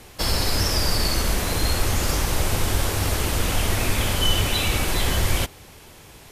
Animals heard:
Hermit Thrush, Orange-crowned Warbler, Pacific-slope Flycatcher